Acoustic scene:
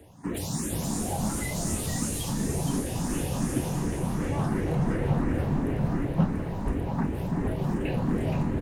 bus